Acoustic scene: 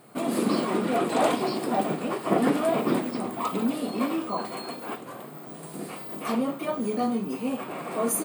bus